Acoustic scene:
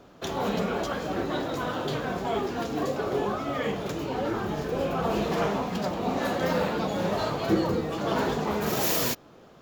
cafe